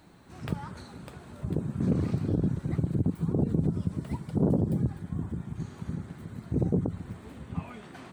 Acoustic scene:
park